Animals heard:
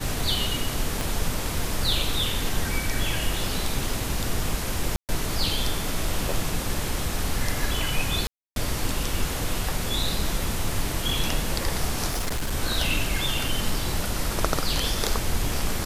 Blue-headed Vireo, Hermit Thrush